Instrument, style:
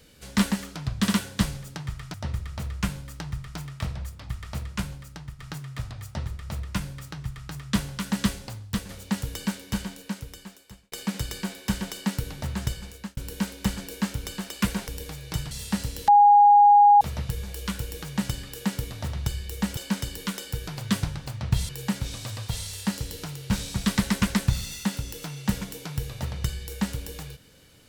drum kit, latin